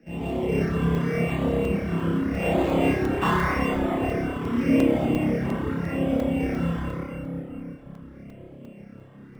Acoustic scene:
restaurant